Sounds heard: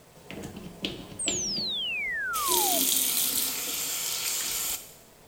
running water